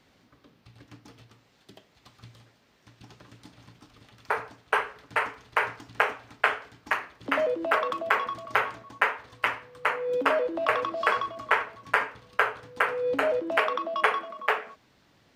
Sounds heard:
keyboard typing, phone ringing